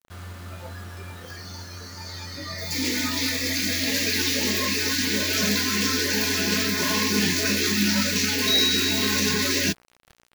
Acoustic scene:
restroom